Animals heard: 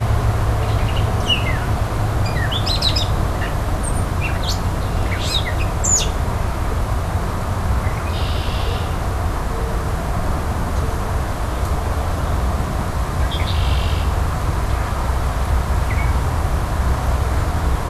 Gray Catbird, Red-winged Blackbird